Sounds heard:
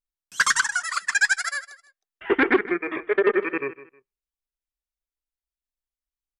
laughter, human voice